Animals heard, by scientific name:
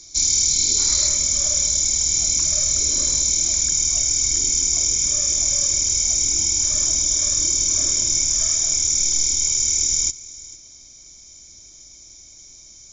Boana albopunctata, Physalaemus cuvieri